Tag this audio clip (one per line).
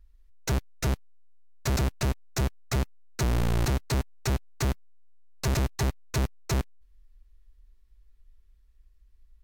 127
2000
bpm
c64
gate
korg
loop
ms
opera
sample
siel
sound
synth
synthie
trance
trancegate